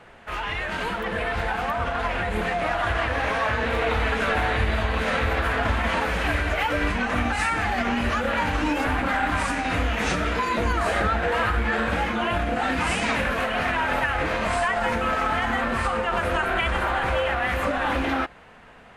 This sound was recorded with an Olympus WS 550-M and it's the ambient sound of a Saturday night during the Acústica Festival which is made every year in our city, Figueres.